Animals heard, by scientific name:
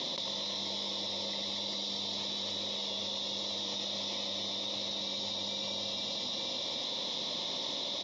Psaltoda plaga